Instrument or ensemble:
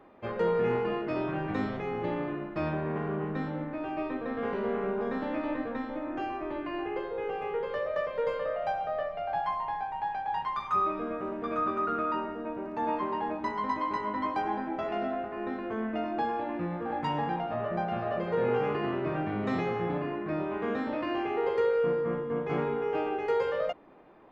solo piano